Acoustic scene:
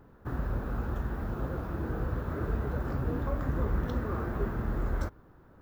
residential area